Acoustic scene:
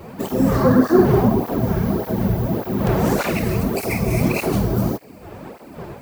elevator